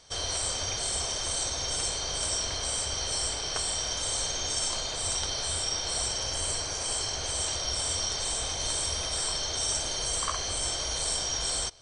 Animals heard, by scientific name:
Phyllomedusa distincta